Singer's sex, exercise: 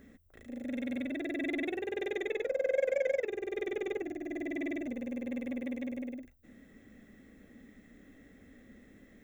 female, arpeggios